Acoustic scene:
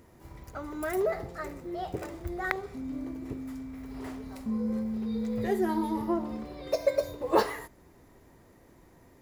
crowded indoor